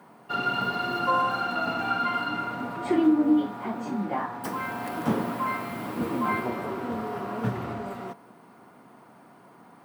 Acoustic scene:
subway